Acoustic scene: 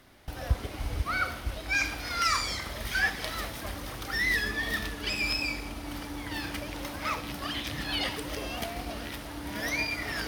park